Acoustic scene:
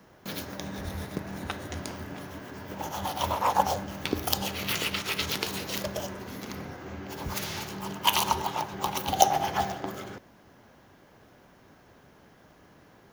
restroom